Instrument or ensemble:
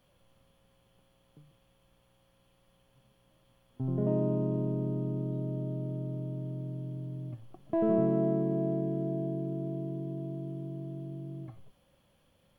electric guitar